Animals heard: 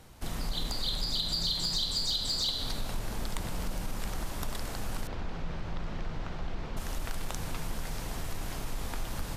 Ovenbird